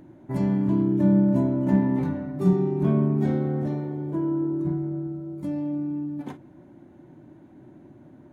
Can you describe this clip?
Genre: Emotional.
Track: 74/100
Emotional Guitar Sound